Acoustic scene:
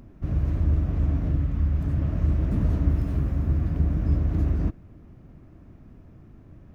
bus